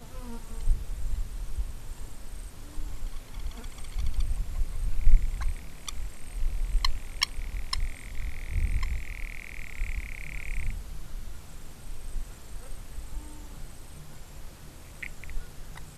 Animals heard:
Garganey, Long-toed Lapwing